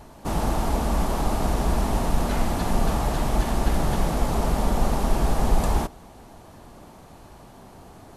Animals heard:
Red-bellied Woodpecker